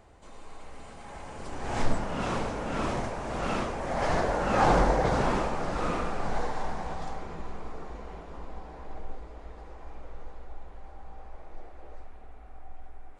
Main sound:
train